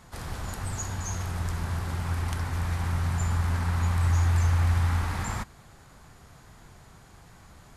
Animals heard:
Black-capped Chickadee